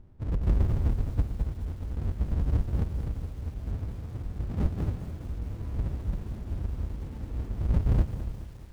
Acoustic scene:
park